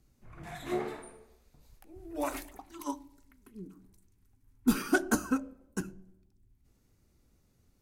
someone vomiting in a bathroom.
bath, bathroom, toilet, UPF-CS14, vomit, WC